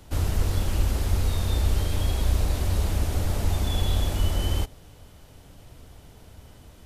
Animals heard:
Black-capped Chickadee, Ovenbird, Red-eyed Vireo